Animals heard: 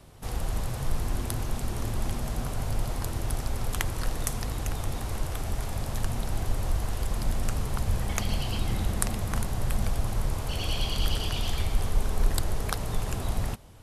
American Robin